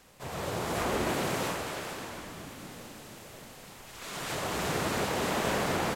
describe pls
mar llafranc close perspective sea waves
perspective, close, waves, sea, mar